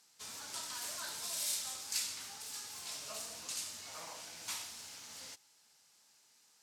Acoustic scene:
cafe